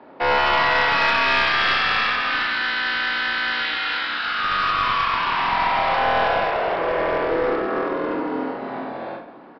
autocrap4feedback
Recorded from laptop running autocrap to PC, internal sound card noise and electromagnetic phone transducer stuck to DC converter. Added a feedback loop on laptop split with transducer on DC converter.
buffer, feedback, loop, noise, sound, synth